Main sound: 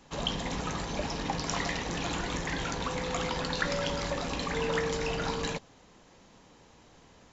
pump